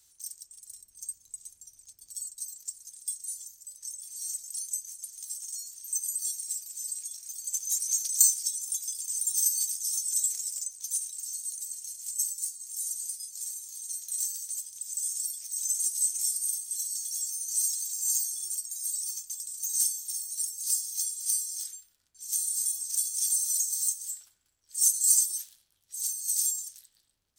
Indian Gungroos Ankle Bells Improv
Indian Gungroos (small bells) on an ankle strap, made for dancers to play percussion with their feet. I improvised while holding one, and later two, of them in my hands. I shook them, rattled them, moved them around, etc.
Recorded with Zoom H2n in MS-steroe.
metallic, spiritual, copper, shaking, bells, anklet, Indian, iron, metal, instrument, ghungroos, ankle-bells, salangai, bronze, percussive, ghungur, rattling, ghungroo, percussion, rattle, ghunghroo, ghunghru, ethnic, ancient, small-bells, indian-music